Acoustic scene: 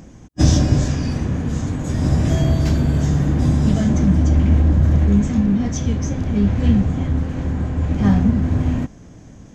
bus